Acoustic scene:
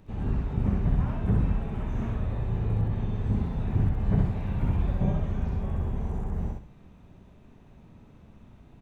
bus